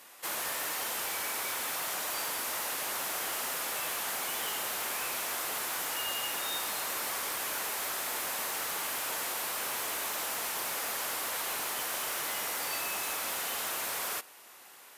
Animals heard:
American Robin, Hermit Thrush